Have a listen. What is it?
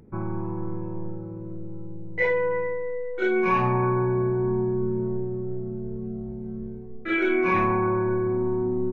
Atmospheric Ambient Fake Guitar Piece
melancholic, moody, melancholy, guitar, music, dark, atmospheric, piece, echo, ambient, mood, atmosphere, reverb